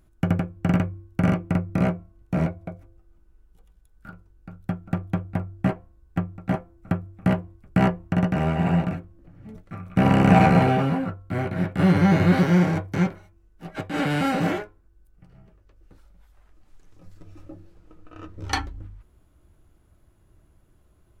Cello Contemp-Techniques2
Contemporary String Technique used to produce some SFX on a Cello.
Cello, Horror, Sounds, SFX, Flageolet